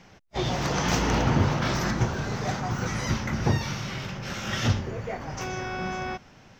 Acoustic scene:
bus